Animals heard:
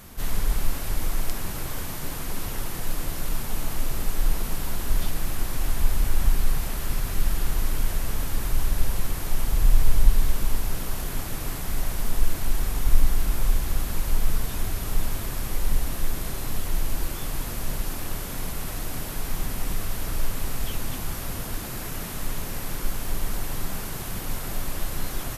Gray-crowned Rosy-Finch, White-crowned Sparrow